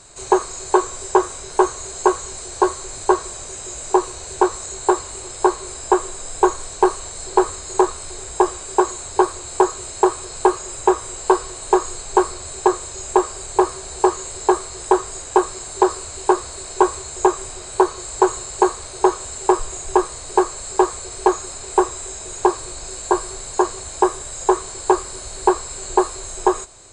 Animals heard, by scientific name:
Boana faber